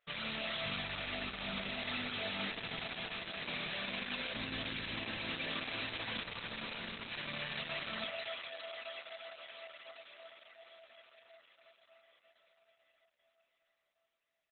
Intro for a song, dance, electro style.
Made with FL Studio, Sylenth1 VST and more